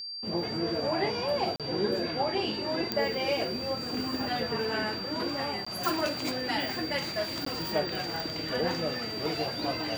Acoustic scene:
park